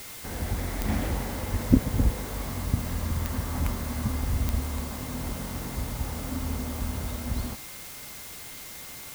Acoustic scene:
residential area